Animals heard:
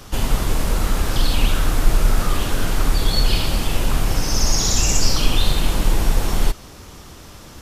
American Crow, Northern Parula, Red-eyed Vireo